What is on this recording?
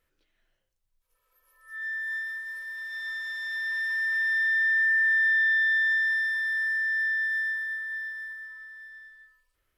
Part of the Good-sounds dataset of monophonic instrumental sounds.
instrument::flute
note::A
octave::5
midi note::69
good-sounds-id::224
Intentionally played as an example of bad-dynamics